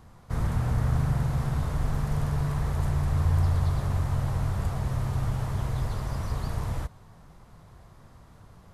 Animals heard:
Gray Catbird